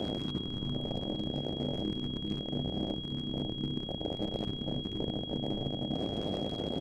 slowed voices scratches and pops
layers of droning male vocal slowed down and looped with various pops, scratches, and thumps run through an assortment of guitar pedals including reverb, harmony, echo, delay, etc...